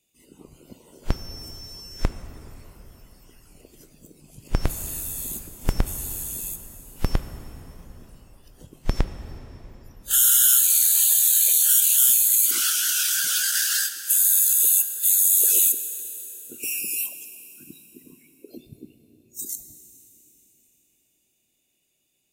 read pendrive
Sounds of the internal PC when reading various files from a pen drive.
Recorded with a regular recorder, using the line output as source.